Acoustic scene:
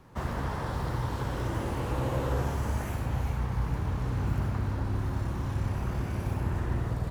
street